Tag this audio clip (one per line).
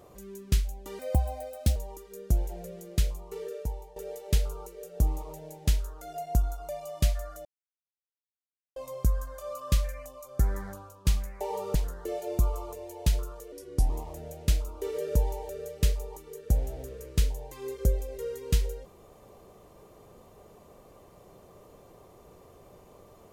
beat
dark
electro
electronic
experimental
loop
retro
synth